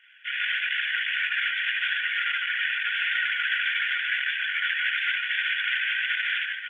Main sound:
helicopter